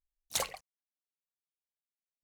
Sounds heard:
splash and splatter, liquid